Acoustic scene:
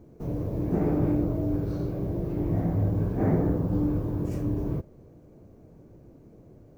elevator